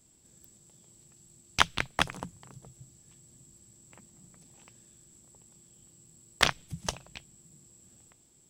Repeatedly picking up small rocks and dropping them on a rock pile.
wheelbarrow, rocks, gravel